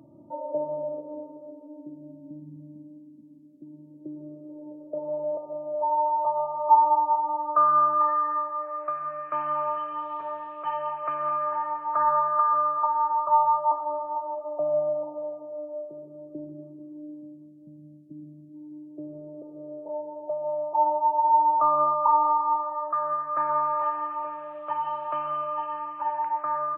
Indian Chant
FX, Universe, confused, Efx, discovery, Sound, aggressive, chaotic, Soundtrack, bright, Strange, dark, Transformational, calm